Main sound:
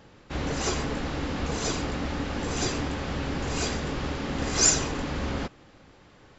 slide rail